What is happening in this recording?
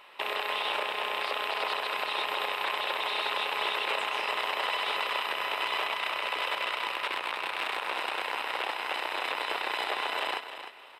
static noise, several different ones
static noise of different electric gear recorded through a telephone-amplifier
Recorded with Zoom H4N, built-in microphone at 90°
telephone-amplifier, static, noise